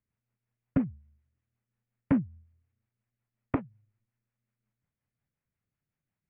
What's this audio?
1983 Atlantex MPC analog Drum Machine tom drum sounds